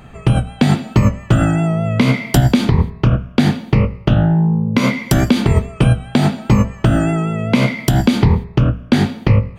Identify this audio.
Hip-Hop Loop #2
A hip-hop/rap loop made in FL Studio.
2021.
beat, drums, funky